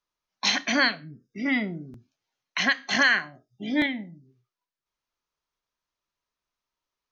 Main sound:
throat clearing